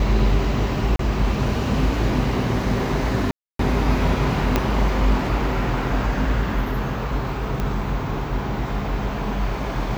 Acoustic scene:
street